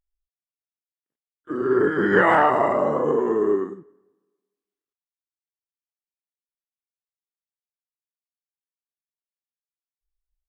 Heavy metal scream I recorded, I added a little bit of reverb, did a noise reduction, and added a low pass filter to make it a bit more pretty.